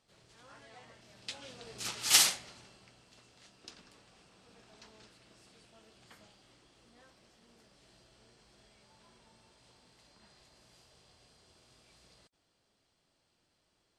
philadelphia cvsbroadst
Inside the CVS on Broad St by the stadiums in Philadelphia recorded with DS-40 and edited in Wavosaur.
city, philadelphia